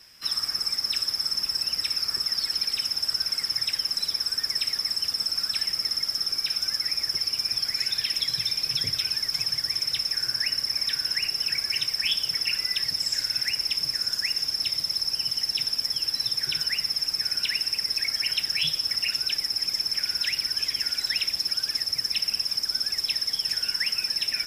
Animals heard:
Gray Wren-Warbler, Slate-colored Boubou